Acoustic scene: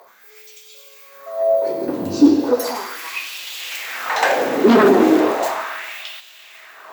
elevator